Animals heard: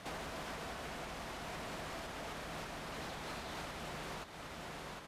Ovenbird